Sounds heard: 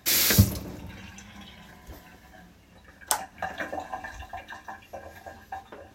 light switch, running water